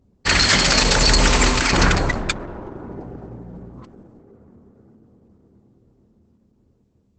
Metal warehouse door opened with chains
A large metal gate with chains being opened recorded with a zoom H6
open, gate, Metal, clank, close, door, chain, warehouse, opening